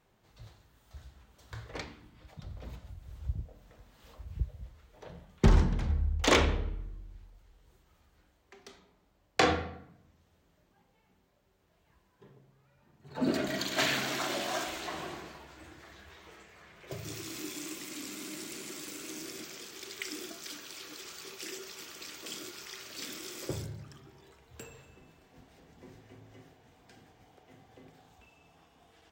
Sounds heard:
door open close, footsteps, running water, toilet flushing